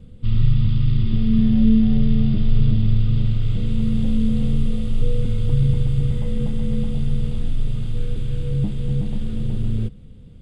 Atmospheric rhythmic mix of synth and wind sounds. Part of my Atmospheres and Soundscapes pack which consists of sounds designed for use in music projects or as backgrounds intros and soundscapes for film and games.
ambience, atmosphere, cinematic, electro, electronic, music, processed, rhythm, synth, wind